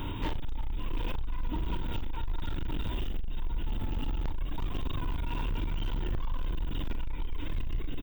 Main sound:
mosquito